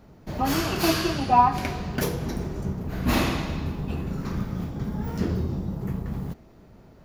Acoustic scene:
elevator